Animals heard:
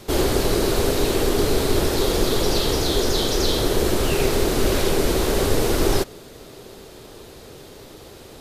Chestnut-sided Warbler, Ovenbird, Veery